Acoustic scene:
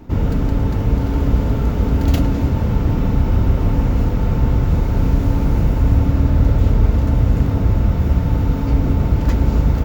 bus